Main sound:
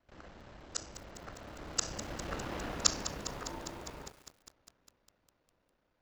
valve